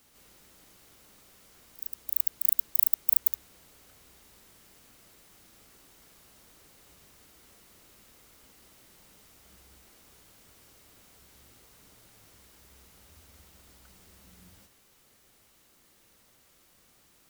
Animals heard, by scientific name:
Barbitistes yersini